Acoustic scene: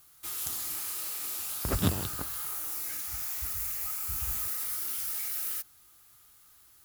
restroom